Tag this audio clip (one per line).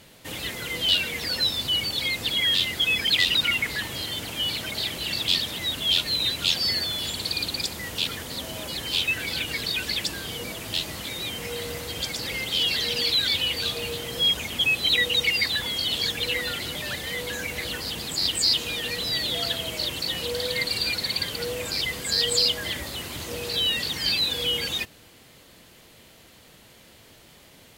ambience
birds
country
doves
morning
peaceful